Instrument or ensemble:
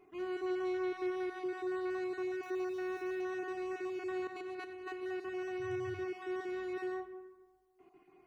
cello